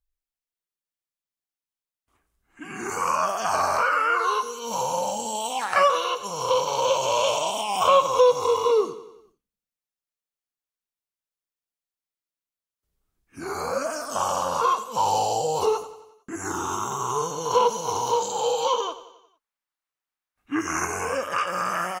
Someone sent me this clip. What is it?
Sick Zombie 02
creepy, ghost, horror, monster, scary, spooky, undead, yelling, zombie